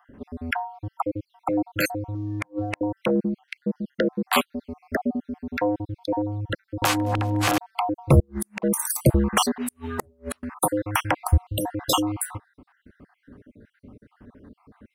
The Lair
adventure, dark, lair